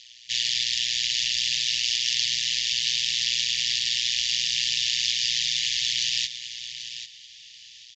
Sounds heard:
motor vehicle (road), engine, vehicle